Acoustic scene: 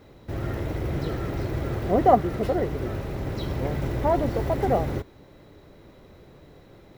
residential area